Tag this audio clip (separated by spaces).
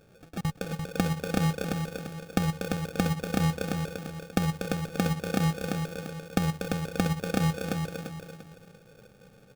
synthesized fx-pedal dub-techno zoom-pedal dub-step dubstep synthesizer stomp-box glitch-hop dark-techno techno electronic-music effect-pedal analog-fx ambient drumcode